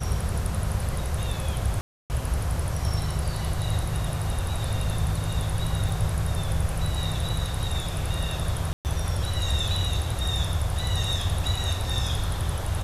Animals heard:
Blue Jay, Red-winged Blackbird